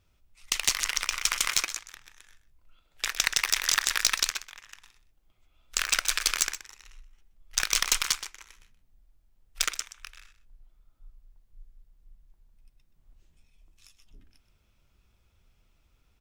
shaking a can of paint in spray, uncovering a cap, spraying.
Recorded with TLM103.
Hope it'll be usefull
aerosol, farba, graffiti, paint, spray, spraycan, spreyu, w